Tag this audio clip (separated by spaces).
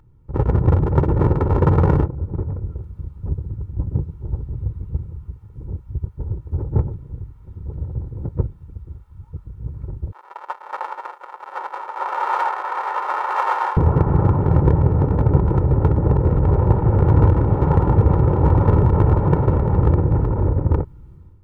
clippedlife dr-40 field-recording porto tascam wind